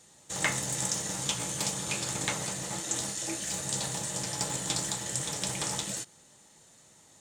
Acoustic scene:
kitchen